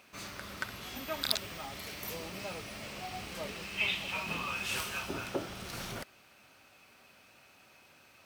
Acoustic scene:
bus